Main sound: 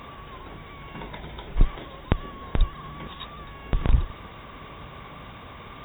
mosquito